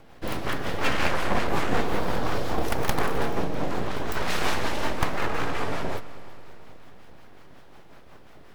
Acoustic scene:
cafe